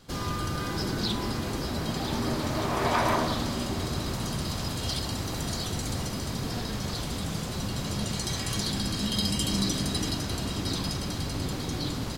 1. Wind Vane Ambience
I'm using the app Randonautica to generate random points on the map and recording them. This recording is perfectly looped :)
Recorded with Olympus LS-100
street, ambience